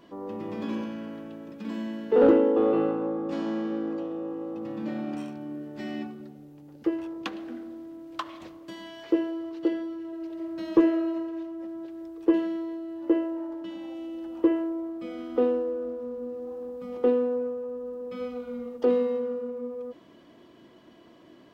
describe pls
guitar-tuning
tuning guitar by piano
guitar, piano, tuning